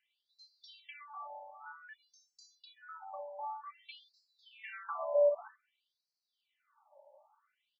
Monochord - arpeggio V4
Homemade monochord tuned to a diatonic scale
Recorded using Reaper and Rode NT1000 microphone
arpeggio, diatonic, harmonic, medieval, melodic, monochord, pythagorus, relax, relaxing, scale, solfeggio, therapeutic, therapy, wooden